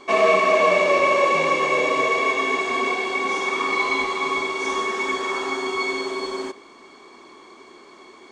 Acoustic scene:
subway station